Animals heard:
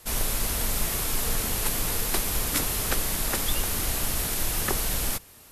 Japanese Bush Warbler